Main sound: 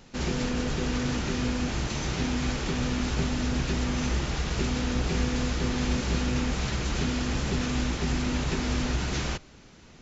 slide rail